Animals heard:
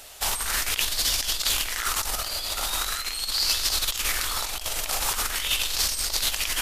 American Crow, Eastern Wood pewee, Red-eyed Vireo